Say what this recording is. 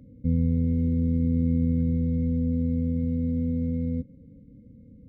Dist Chr E oct
E (4th) string open, A (5th) string 7th fret. Down strum.
distorted, distorted-guitar, distortion, guitar-chords, rhythm, rhythm-guitar